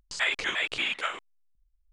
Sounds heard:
whispering, human voice